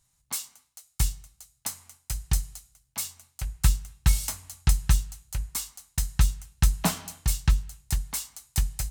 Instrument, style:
drum kit, rock